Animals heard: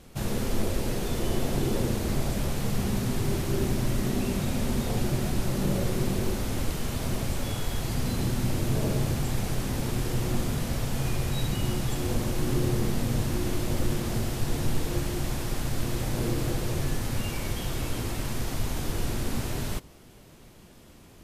Hermit Thrush